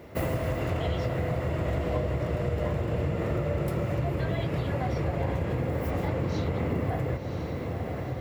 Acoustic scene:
subway